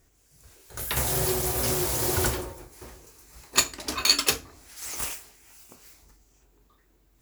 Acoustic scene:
kitchen